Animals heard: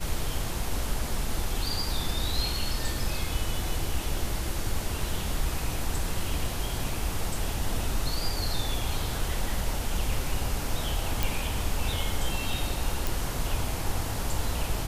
Eastern Wood pewee, Hermit Thrush, Ovenbird, Red-eyed Vireo, Scarlet Tanager